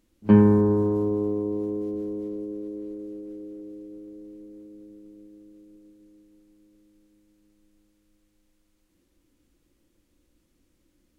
G#, on a nylon strung guitar. belongs to samplepack "Notes on nylon guitar".
nylon, strings